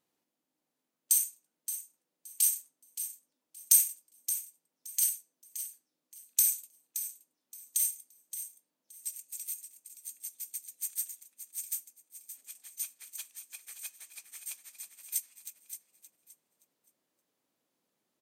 Tambourine recorded by TASCAM DR-40, Stereo
metallic, stereo, Tamb